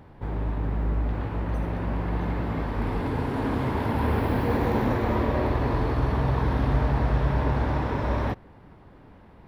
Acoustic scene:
street